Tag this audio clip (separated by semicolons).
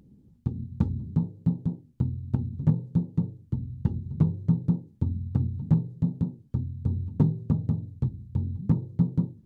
bits; lumps; music; toolbox